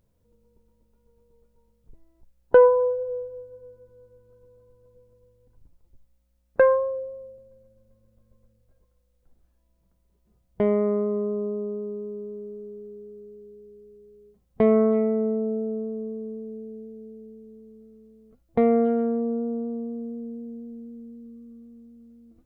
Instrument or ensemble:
electric guitar